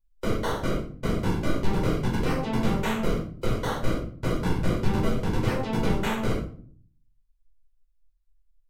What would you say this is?
Bitty Boss
A classic 8-bit music made using beepbox.
8-bit, robotic, electronic, chiptune, 8, music, boss, bit, game, computer, games, 1980s, 8bit, robot